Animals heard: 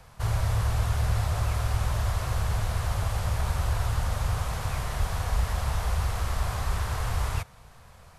Veery